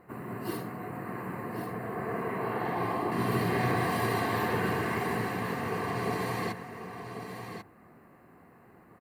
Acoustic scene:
street